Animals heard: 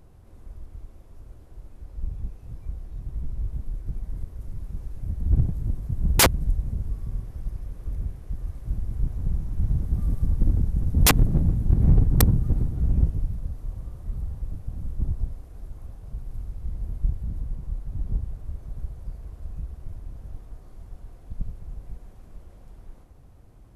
Canada Goose